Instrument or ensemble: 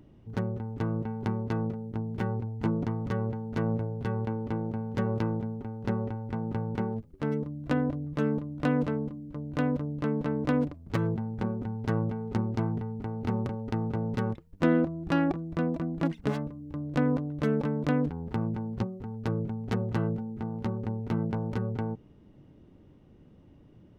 acoustic guitar